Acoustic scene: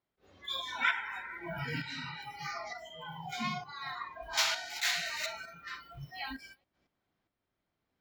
crowded indoor